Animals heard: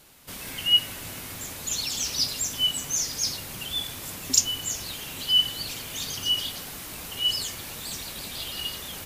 Red-faced Crombec, Speckled Mousebird, White-browed Robin-Chat